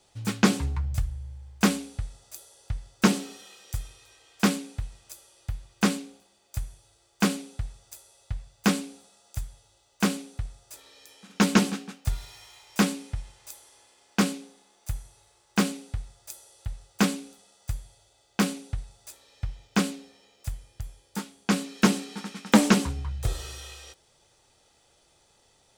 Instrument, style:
drum kit, rock